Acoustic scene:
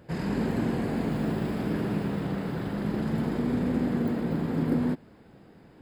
street